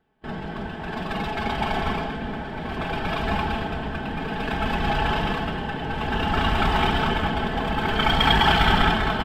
Old Diesel Train Departure
BR Class 37 departing Preston train station
Class-37, Departure, Locomotive